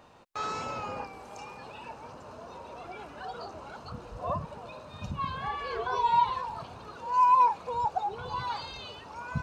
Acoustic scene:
park